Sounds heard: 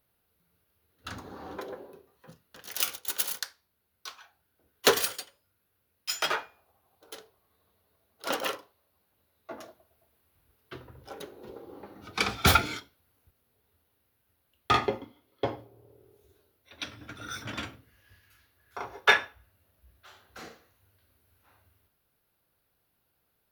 cutlery dishes, wardrobe drawer open close